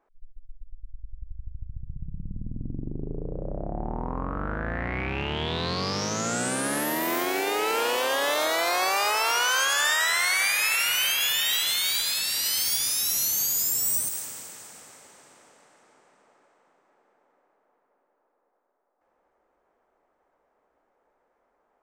Riser made with Massive in Reaper. Eight bars long.